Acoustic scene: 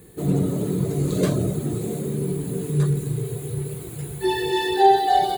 elevator